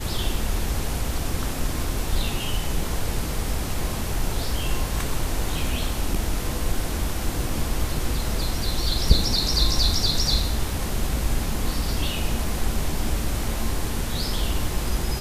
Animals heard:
Black-throated Green Warbler, Ovenbird, Red-eyed Vireo